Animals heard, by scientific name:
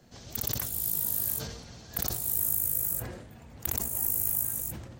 Orchelimum pulchellum